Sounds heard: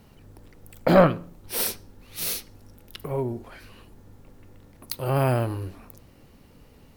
cough, respiratory sounds